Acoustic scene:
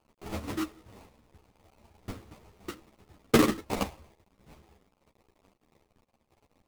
kitchen